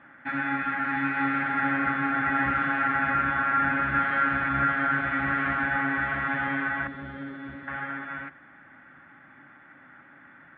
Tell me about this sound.
spooky dark pad
dark choir pad spooky
choir, dark, pad, spooky